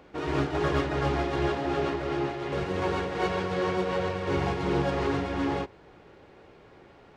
the last days of the earth v1 sample by kk
hope u like it :D did it on keyboard on ableton
creepy, dramatic, film, sad, spooky, terrifying, terror